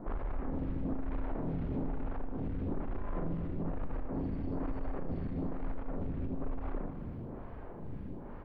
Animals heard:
Dark-eyed Junco, Hermit Thrush